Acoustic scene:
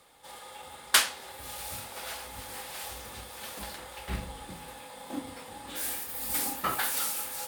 restroom